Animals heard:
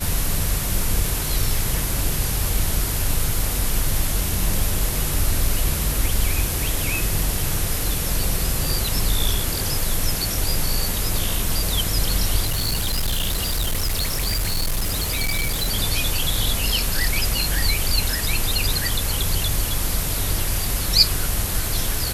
Eurasian Skylark, Hawaii Amakihi